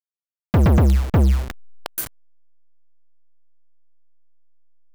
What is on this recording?
Rhythmmakerloop 125 bpm-43
This is a pure electro drumloop at 125 bpm and 1 measure 4/4 long. A variation of loop 42 with the same name. An electronic kick, some side sticks and a single hihat or cymbal. It is part of the "Rhythmmaker pack 125 bpm" sample pack and was created using the Rhythmmaker ensemble within Native Instruments Reaktor. Mastering (EQ, Stereo Enhancer, Multi-Band expand/compress/limit, dither, fades at start and/or end) done within Wavelab.
125-bpm, drumloop, electro